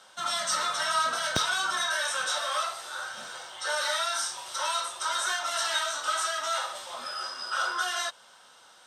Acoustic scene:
crowded indoor